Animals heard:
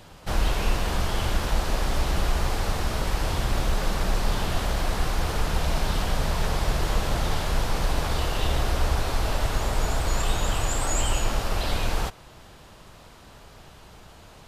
Black-and-white Warbler, Red-eyed Vireo, Scarlet Tanager